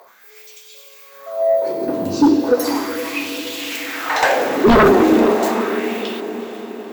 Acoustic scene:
elevator